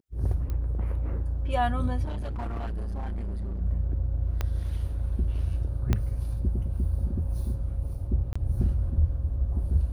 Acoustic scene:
car